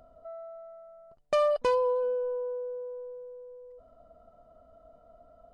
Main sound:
guitar